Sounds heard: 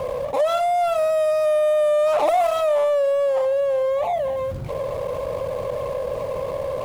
dog, domestic animals and pets, animal